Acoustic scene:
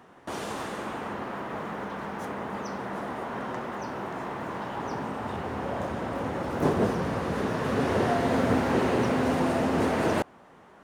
subway station